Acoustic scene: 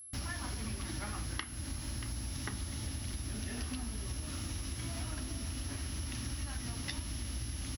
crowded indoor